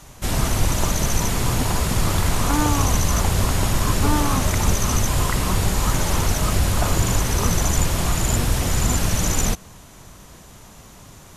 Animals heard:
Egyptian Goose